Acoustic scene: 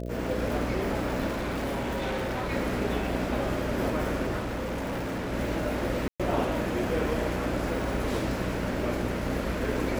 subway station